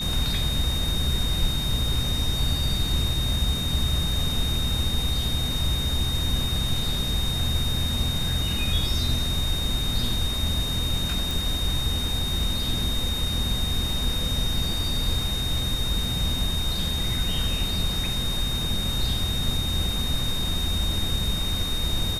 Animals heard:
Black-throated Green Warbler, Blue-headed Vireo, Swainson's Thrush, Yellow-bellied Flycatcher